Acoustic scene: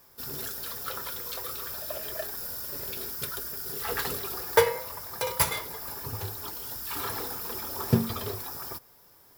kitchen